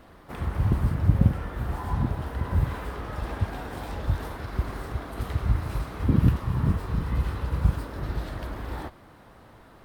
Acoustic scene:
residential area